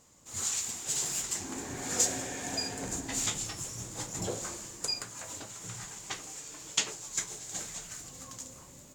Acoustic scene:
elevator